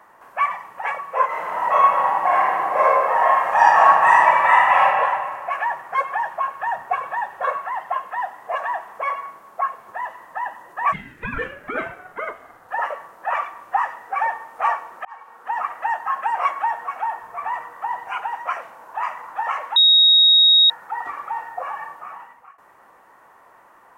distant-dogs-barking-sound-effect
asdadads, asdads